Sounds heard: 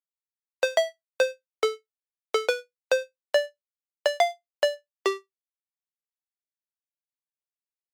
ringtone, telephone, alarm